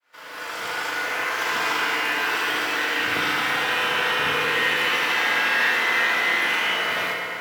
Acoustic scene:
residential area